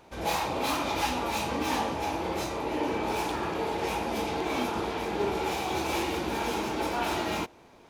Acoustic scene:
cafe